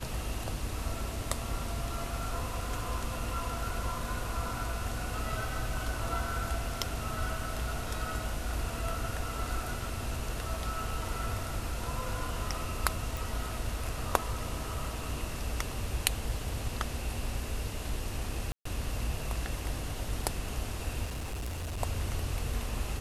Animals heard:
Canada Goose